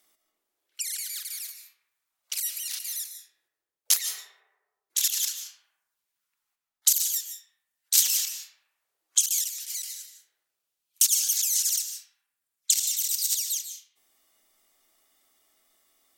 Spider Foley 01
Foley sounds made with mouth. This was intended to be spider noises for a video game, but some of them can also sound like a rat.
CAD E100S > Marantz PMD661
screech, rpg, game-foley, animal, spider, rat, bat